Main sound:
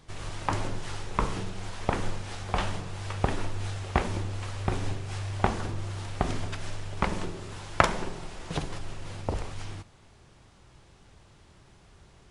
footsteps